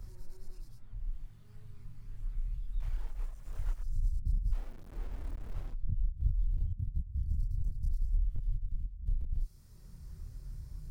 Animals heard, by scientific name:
Pseudochorthippus parallelus